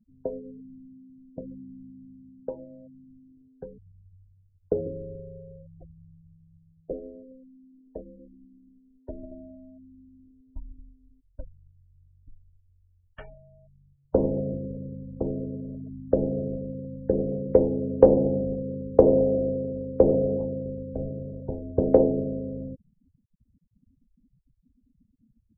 Soft metal gong
Softly tapping a piece of sheet metal held in a clamp. I managed to capture quite a lot of resonance from the metal.
metal, field-recording, piezo-mic, gong